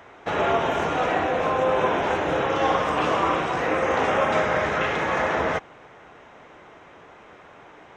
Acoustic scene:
subway station